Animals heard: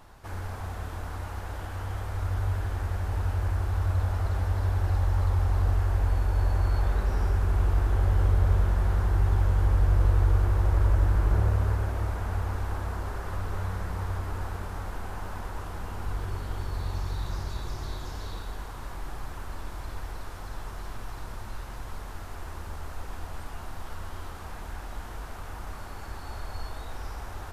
Black-throated Green Warbler, Ovenbird